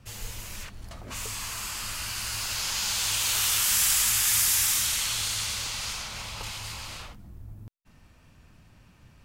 An eraser sliding across the chalk tray.